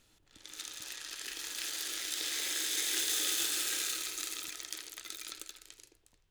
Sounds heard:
rattle (instrument), percussion, musical instrument, music